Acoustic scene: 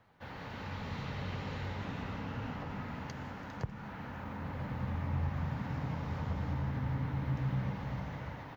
residential area